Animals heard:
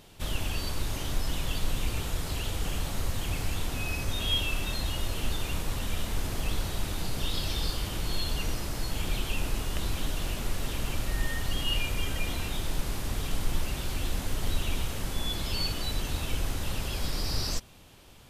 Chestnut-sided Warbler, Hermit Thrush, Mourning Warbler, Red-eyed Vireo